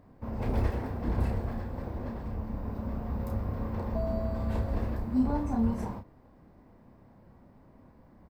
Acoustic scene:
bus